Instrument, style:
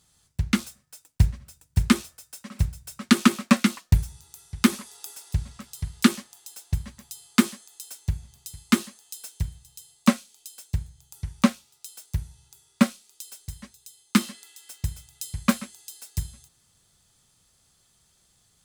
drum kit, rock